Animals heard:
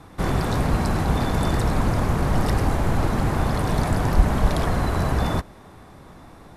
Black-capped Chickadee